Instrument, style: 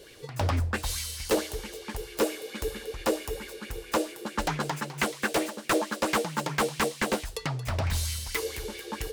drum kit, rock